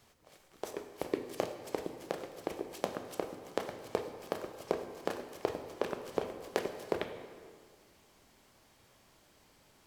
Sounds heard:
run